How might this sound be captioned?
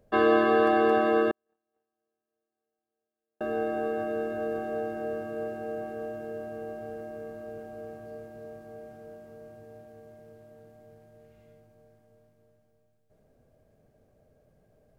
1 gustav becker westminster quarter
1920s Gustav Becker wall clock chiming the quarter hour.
Recorded with Rode NT2A microphone.